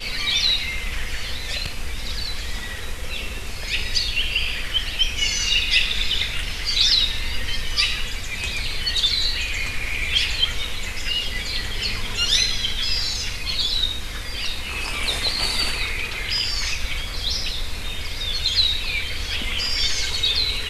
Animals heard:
Apapane, Hawaii Akepa, Hawaii Amakihi, Hawaii Creeper, Iiwi, Warbling White-eye